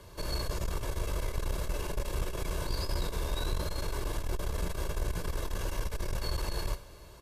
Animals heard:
Black-throated Green Warbler